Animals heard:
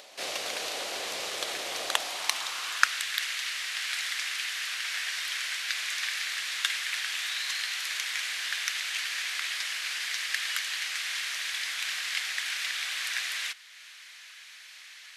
Eastern Wood-Pewee